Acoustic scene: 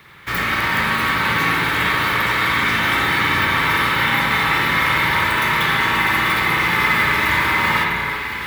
restroom